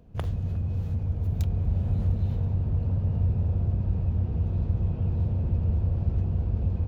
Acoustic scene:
car